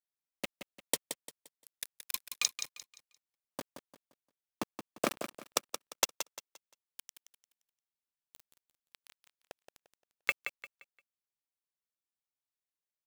SFX, wood, stone floor, axe handling, chop, ching